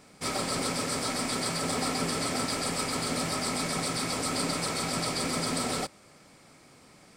bensonhall basement
An engine of sorts, a component in an elaborate filter system beneath the RISD Printmaking studios. This sound of the Benson Hall basement was recorded on a Marantz PMD661 with built-in microphones in February 2010.
basement, engine, machine, new-england, rhode-island